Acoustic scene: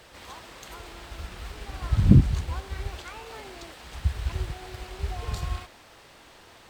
park